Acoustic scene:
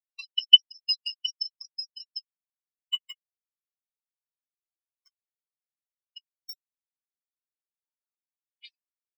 kitchen